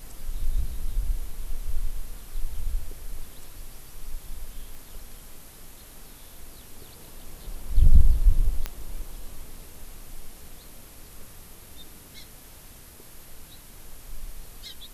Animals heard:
Eurasian Skylark, Hawaii Amakihi